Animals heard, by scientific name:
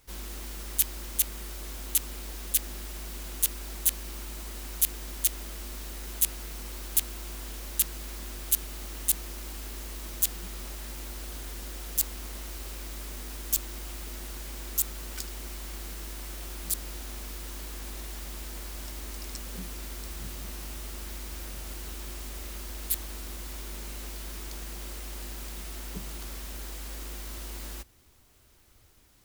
Yersinella raymondii